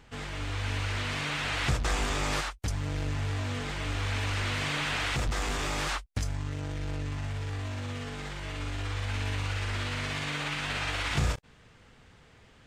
TAPP Sample
An electronic sample that transposes well and is fairly easy to chop and copy.
electronic, sample, synth, techno